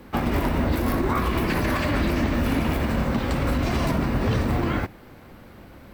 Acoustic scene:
park